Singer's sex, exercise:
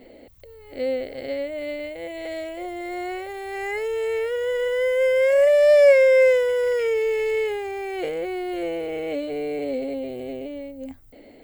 female, scales